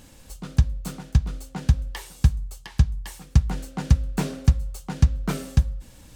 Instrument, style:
drum kit, afrocuban